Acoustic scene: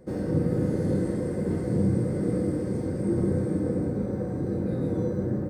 subway